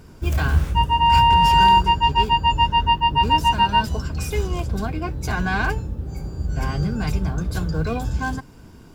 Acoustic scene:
car